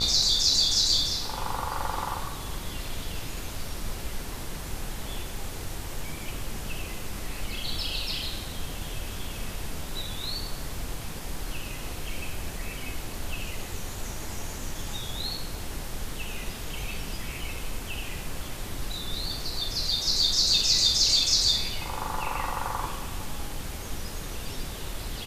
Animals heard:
American Robin, Black-and-white Warbler, Brown Creeper, Eastern Wood pewee, Hairy Woodpecker, Mourning Warbler, Ovenbird, Veery